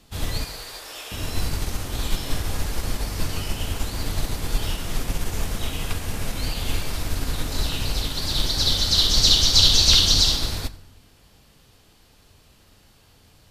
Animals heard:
Black-throated Green Warbler, Eastern Phoebe, Ovenbird, Red-eyed Vireo